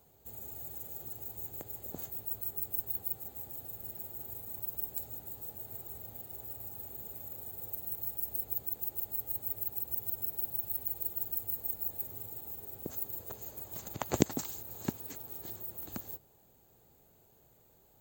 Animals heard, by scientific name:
Sepiana sepium